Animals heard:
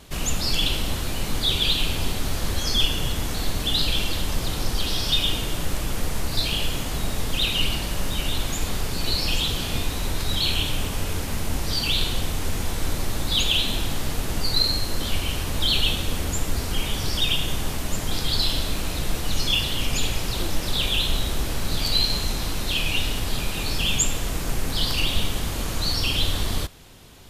Eastern Wood pewee, Ovenbird, Red-eyed Vireo